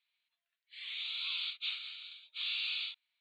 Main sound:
sniff